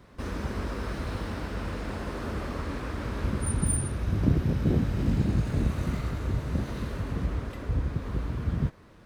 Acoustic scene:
street